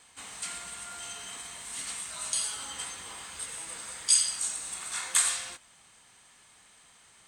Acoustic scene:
cafe